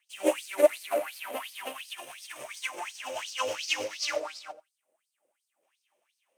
Chopped choir vox with delay and flanged fx
bass, beat, distorted, distortion, flange, hard, phase, progression, strings, synth, techno, trance